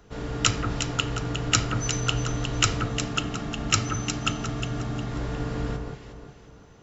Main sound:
valve